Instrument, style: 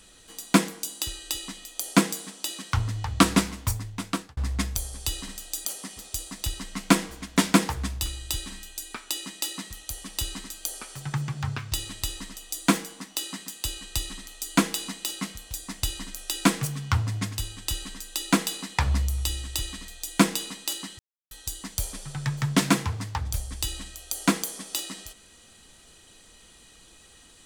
drum kit, afrocuban